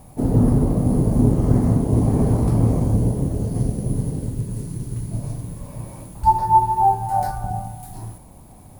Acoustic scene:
elevator